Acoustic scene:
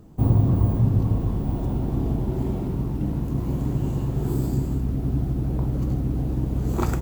car